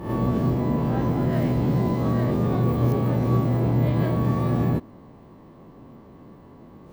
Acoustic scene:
crowded indoor